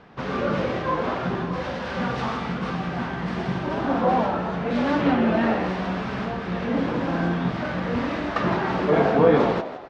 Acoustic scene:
cafe